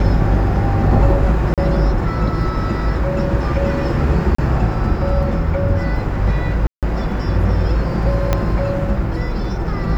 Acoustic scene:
car